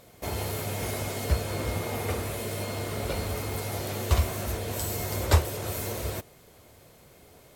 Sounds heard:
vacuum cleaner